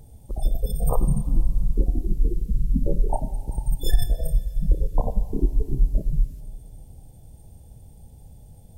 This sound was created by taking a file of solar irradiance data, and importing the data as a raw sound file using Audacity software. This is my first attempt to create sound from data; I hope to get better results later, but these may interest someone.
converted, data, irradiance, raw, solar, sun